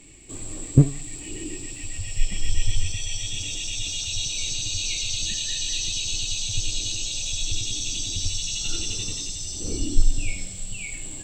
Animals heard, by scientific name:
Neotibicen tibicen